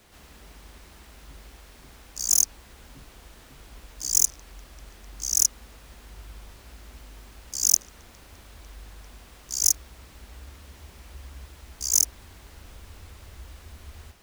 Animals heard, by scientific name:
Melanogryllus desertus